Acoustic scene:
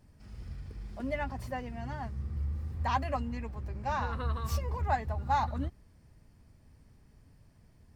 car